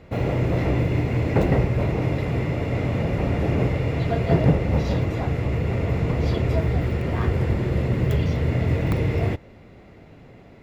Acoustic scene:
subway